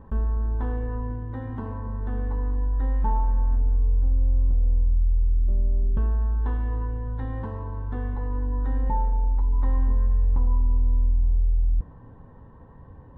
Loopy Sad 3
Needed a good sad track for my videos. I find sad a lot harder to compose than happy. Hopefully it fits, but if it doesn't work for me, maybe it will work for you!
sad, musical